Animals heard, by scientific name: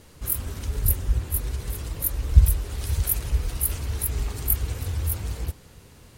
Pholidoptera griseoaptera